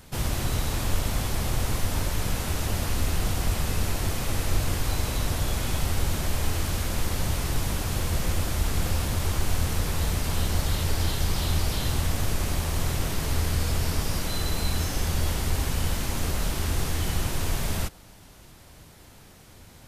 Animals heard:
Black-capped Chickadee, Black-throated Green Warbler, Ovenbird